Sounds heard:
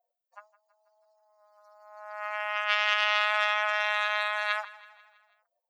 trumpet, brass instrument, musical instrument, music